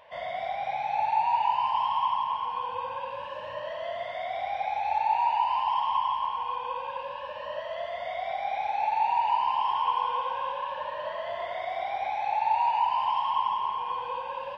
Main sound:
fire alarm